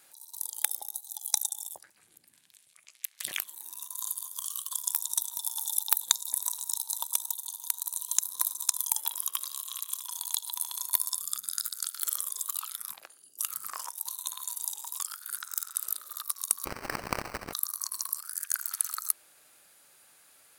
Crackling Chewinggum in a mouth of a child. More pouring out of the paperbag into the mouth at the middle of recording with chewing. Different mouth formants.
Without compression.
Only cut low end at about 500Hz to take away a little bit of breathing and denoised some backgroundnoise for more direct sound.